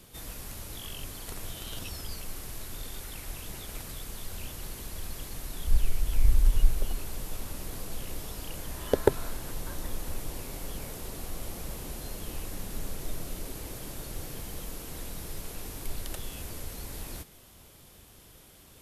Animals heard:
Erckel's Francolin, Eurasian Skylark, Hawaii Amakihi